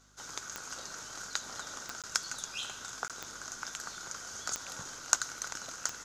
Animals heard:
Iiwi